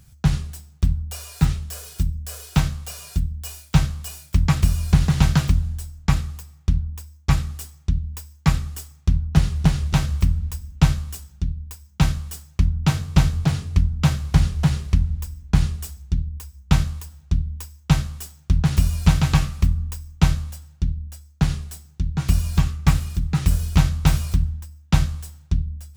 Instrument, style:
drum kit, rock